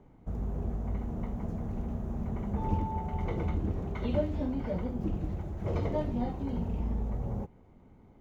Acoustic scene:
bus